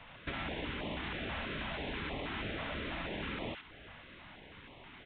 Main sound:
fan